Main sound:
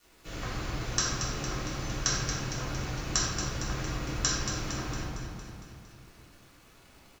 valve